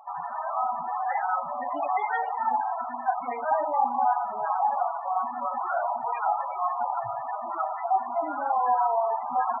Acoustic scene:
cafe